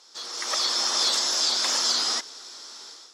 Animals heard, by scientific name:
Neotibicen pruinosus